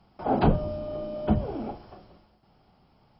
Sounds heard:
printer, mechanisms